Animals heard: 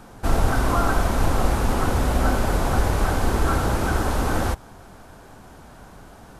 Canada Goose